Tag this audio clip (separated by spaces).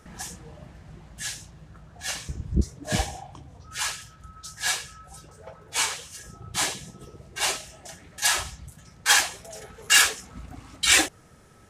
06-obrero 1 No Of Paisaje Palmira Proyect SIAS Sonoro Sounds Soundscape Toma